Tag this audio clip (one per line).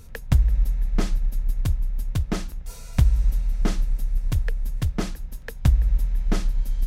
pop
beat
bars
deep
bass
atmospheric
kick
creak
breakbeat
crackle
4bars
continuum-4
sample
bpm
90
sub
spice
4